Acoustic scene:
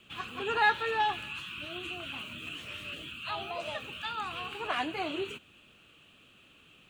park